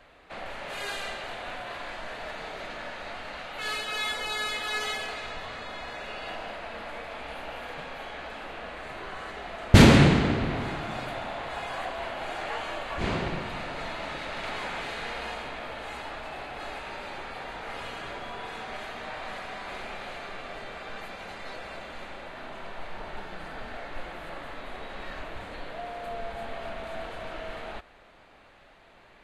barca versus arsenal preview
Recorded 30 minutes ago at "font de canaletes", the fountain on La Rambla de Barcelona. When Barça (the club) wins, people gather at canaletes to cheer for their favourite club. This time Barcelona has won the Champions League (against Arsenal), so, more than reason for hundreds (thousands) of crazed fans to go crazy. NOTICE: this is just a very raw preview, tomorrow I upload edited versions of my whole recording.